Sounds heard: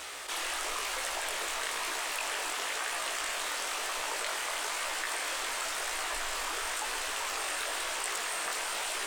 stream, water